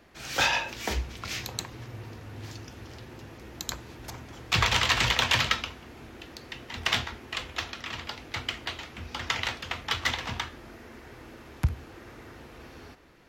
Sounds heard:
keyboard typing